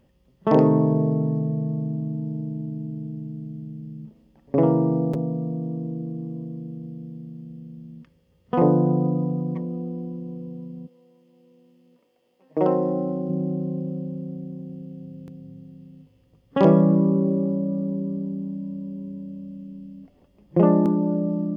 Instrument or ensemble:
electric guitar